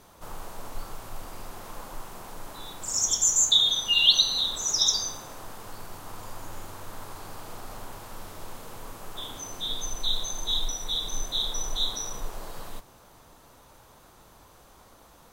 A spring day in late March 2008 at Skipwith Common, Yorkshire, England. The sounds of a chaffinch, a Great Tit, a wren and general woodland sounds including a breeze in the trees and distant traffic.